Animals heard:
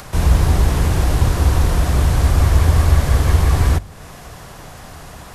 unidentified bird